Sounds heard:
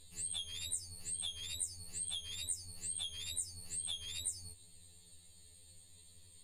bird, wild animals, animal